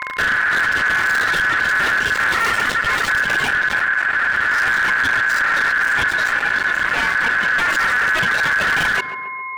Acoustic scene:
bus